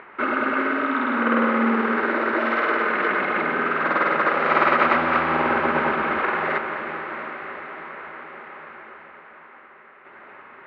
Processed Babbling Brook 3
Originally a recording of a brook in Vermont (see my Forest Ambience sound pack), time stretched and pitch shifted in BIAS Peak and processed with Sean Costello's Valhalla Room reverb.
brook, stream, processed, time-expansion, field-recording, abstract-sound